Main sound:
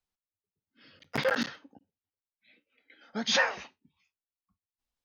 sneeze